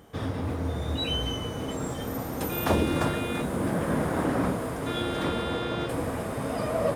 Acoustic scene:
bus